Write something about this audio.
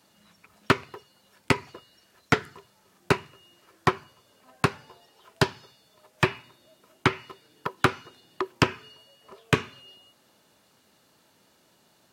Basket Ball loop
This is a sound of a basket ball play. I've recorded it for no purpose! Just for fun...
basketball, birds, playing, singing